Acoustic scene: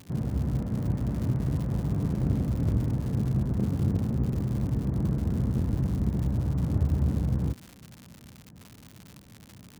car